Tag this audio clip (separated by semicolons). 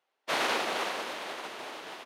3d; beach; waves; headphones; field-recording; relaxing; sea; binaural; binaural-nature-recording; binaural-imaging; dummy-head